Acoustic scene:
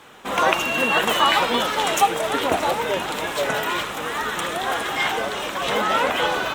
park